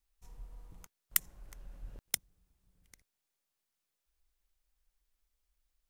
Lighter Click
A Lighter Klicking, Recorded on a Zoom H2 Mildly Compressed and EQed.